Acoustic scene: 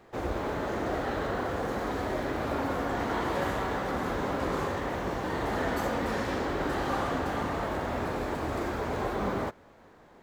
crowded indoor